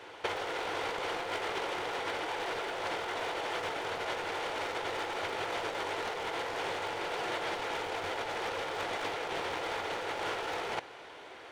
electric water boiler 2
Heating cold water in an electric water boiler - kettle until boiling and automatic switch off. Notice the different sounds which develop during increasing temperature. Sony ECM-MS907, Marantz PMD671.
heating, boiling, bubble